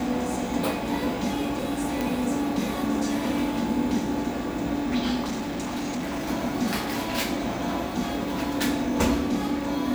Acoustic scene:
cafe